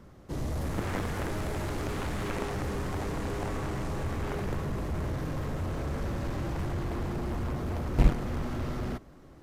As a background you hear some urban noise and the pumping station located just behind the apartment-building that I live in. There they keep the pressure on our drinking-water. A scooter approaches and holds still in front of the building. It's the pizza-boy and he's going to deliver my Lasagna. I ordered it because I was hungry but also because then I knew that this typical sound would appear and there would be enough time to get my Edirol-R09 in it's right position to record this sound. You hear that most irritating doorbell of mine. I open the door and wait till the pizza-boy has reached my door. He hands me the Lasagna, me him the cash. I get back into enter my apartment, closing the door, meanwhile he's leaving on his scooter, fading away in the distance.